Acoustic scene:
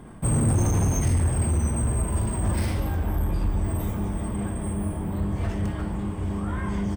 bus